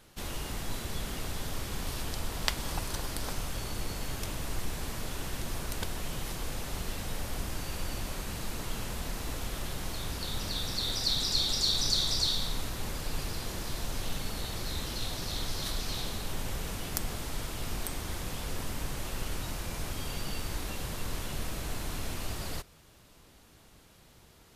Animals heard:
Black-throated Blue Warbler, Black-throated Green Warbler, Hermit Thrush, Ovenbird, Yellow-rumped Warbler